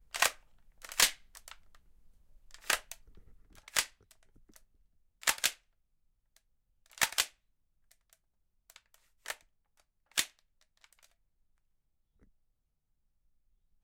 Shotgun cocking
This was recorded with an H6 Zoom recorder at home using a BB gun modelled after a pump action shotgun as I rechambered it at various speeds.
reloading, shotgun, gun, rechamber, cock, cocking, weapon, OWI, firearm, loading